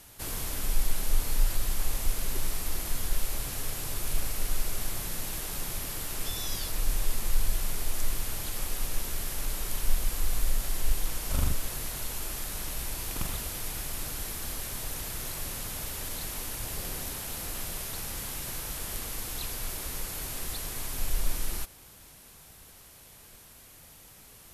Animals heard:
Hawaii Amakihi, House Finch